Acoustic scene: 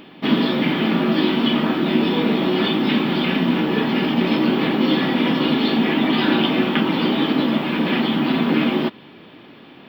park